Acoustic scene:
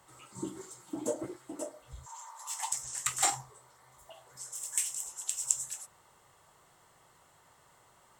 restroom